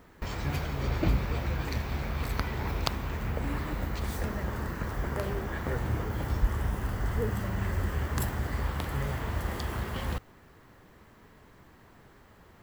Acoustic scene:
residential area